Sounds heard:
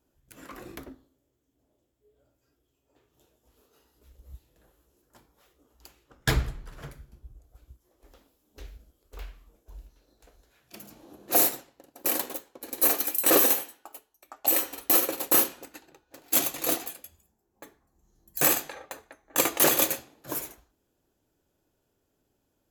cutlery dishes, footsteps, wardrobe drawer open close, window open close